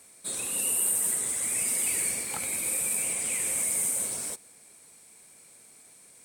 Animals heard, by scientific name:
Birrima castanea